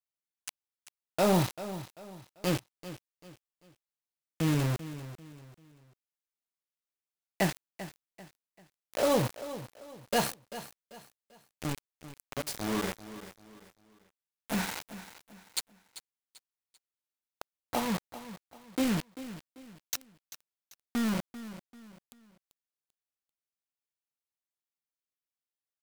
Mindy Sounds
A woman makes several non-verbal sounds for the following emotions, curiosity, disgust, confusion. concern
Recorded for a short film using a Zoom in a small sound treated room, slight flutter echo.
noises, woman